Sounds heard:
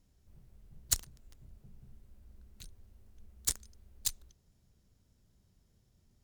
fire